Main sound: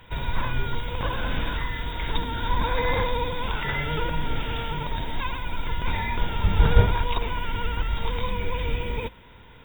mosquito